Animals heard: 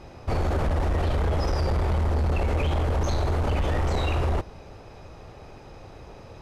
Gray Catbird